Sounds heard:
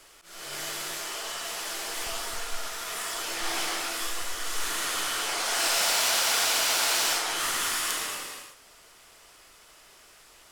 domestic sounds and home sounds